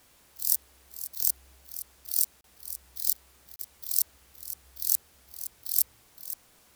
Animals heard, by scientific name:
Euchorthippus elegantulus